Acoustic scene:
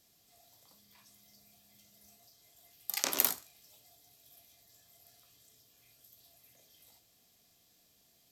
kitchen